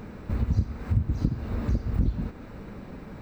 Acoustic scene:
residential area